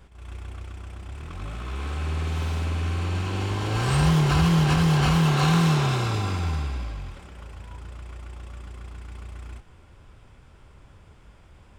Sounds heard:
car passing by, idling, car, motor vehicle (road), vehicle, engine